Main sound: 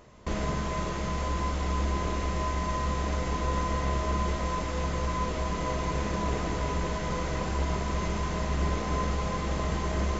fan